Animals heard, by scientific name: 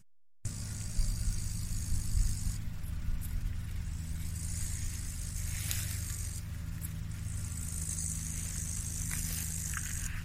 Tettigonia cantans